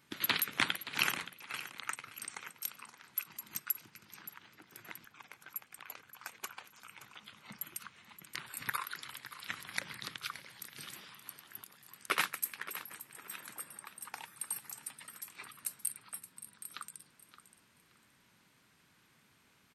Chewing Dog Eats Crunchy Crackers
Recorded on a small Olympus device, set next to an open sleeve of stale saltines. You can hear her in the plastic packaging grabbing mouthfuls and chewing the crackers all up. She dips into the sleeve of crackers 3 or 4 times in this recording and smacks her chops after eating it all. Sorry about her collar chiming as dog's tags tend to, I just had to record that big mouthed crunch
I've removed the loud plastic rustling sounds, to focus more on the crunching sounds as she munches on snack crackers. Great for dog food or puppy chow commercials or for a film of a beast eating at charred crispy remains.
tooth, come, Lab, kibble, teeth, chew, mouth, snack, bite, biting, Whippet, dog, food, Comer, cracker, yum, bowl, pero, masticate, nosh, crunch, eating, retriever, eat, munch